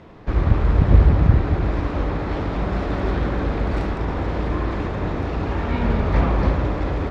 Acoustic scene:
residential area